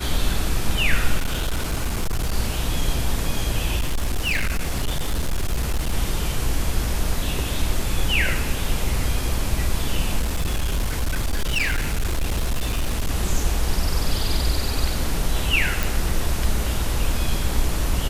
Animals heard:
American Robin, Blue Jay, Pine Warbler, Red-eyed Vireo, Veery